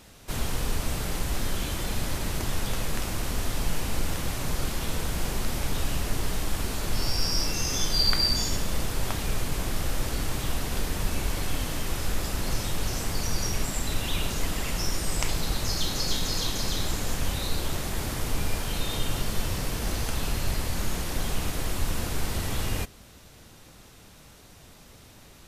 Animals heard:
Black-throated Green Warbler, Hermit Thrush, Ovenbird, Unknown